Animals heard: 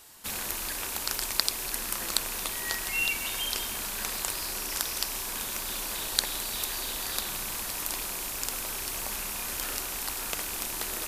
Hermit Thrush, Northern Parula, Ovenbird